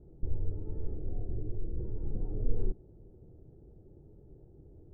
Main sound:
mosquito